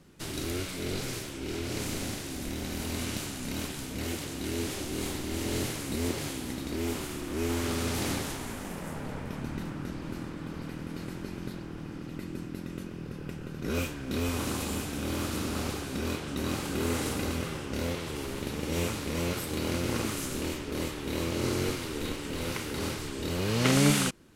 07.05.2011: about 11.30. in the city park between Filaretow, Pamiatkowa, Dabrowki and Langiewicza streets. in the front of the Zmartwychwstania church.noise produced by the mower.